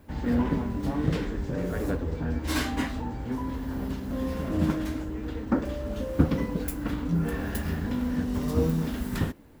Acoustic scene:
restaurant